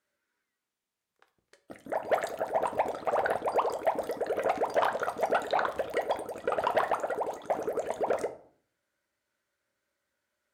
14-1 Bubbles close
Bubbles in water
CZ, Czech, Panska, bubbles, glass, water